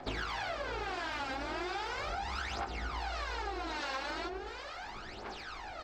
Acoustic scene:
residential area